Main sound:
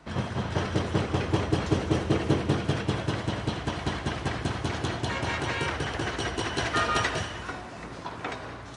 jackhammer